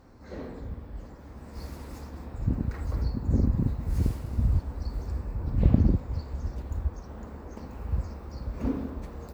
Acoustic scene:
residential area